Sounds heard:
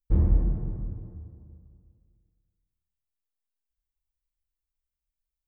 explosion